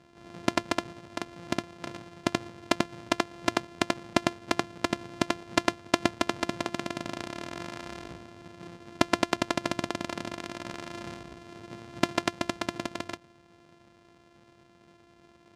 And what about this other kitchen add?
I stood over 5 min repeating this stupid movement with the coffee dish. Funny too!